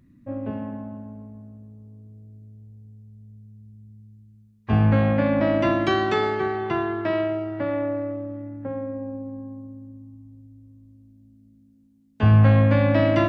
Melancholic piano music for a variety of projects.
Created by using a synthesizer and recorded with a Zoom H5. Edited with audacity.